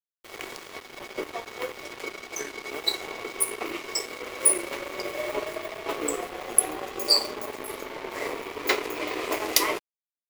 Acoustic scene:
subway